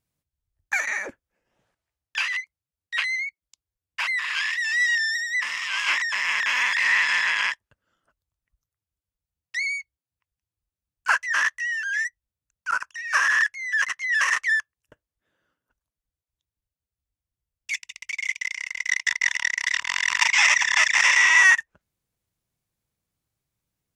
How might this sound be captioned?
CLEAN SQUEAK GLASS WIPE
A collection of strange noises made with my throat whilst trying to recreate the sound of cleaning squeaks. Totally organic. Recorded using a Neumann TLM103 & Pro Tools 10. The last one is very bizarre!
Clean, foley, High, sfx, spotfx, Squeak, Squeek, Throat, Voice, Wipe